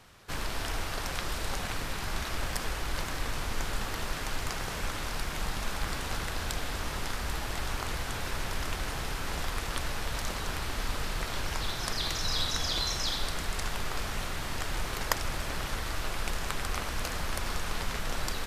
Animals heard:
Ovenbird